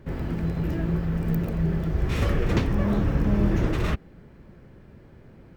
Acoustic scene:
bus